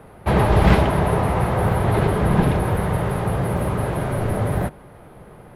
23.07.12 cricets and cars
23.97.2012: recorded at night near of Warta river in Poznań (Poland). Intense sounds of passing by cars, trucks and tramways mixed with thecrickets music. Recorder - zoom h4n (internal mikes).
car, cricets, grasshopper, meadow, noise, park, Poznan, road, street, tramway, truck